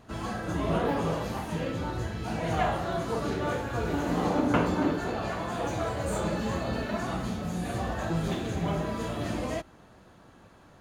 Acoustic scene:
crowded indoor